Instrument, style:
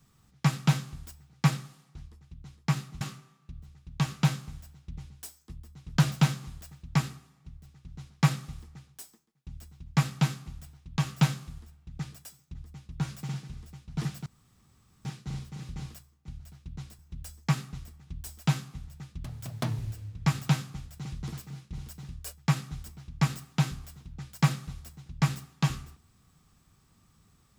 drum kit, latin